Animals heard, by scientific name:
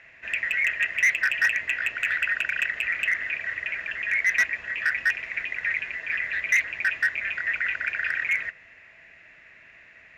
Boana bischoffi, Sphaenorhynchus surdus